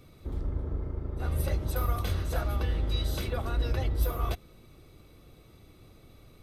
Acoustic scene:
car